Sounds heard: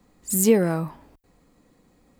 female speech and woman speaking, speech, human voice